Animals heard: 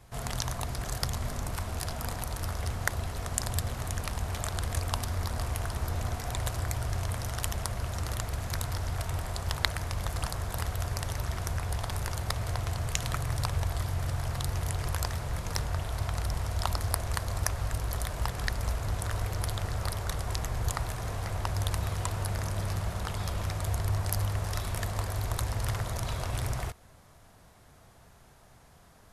Yellow-bellied Sapsucker